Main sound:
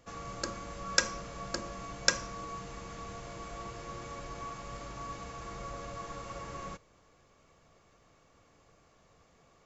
valve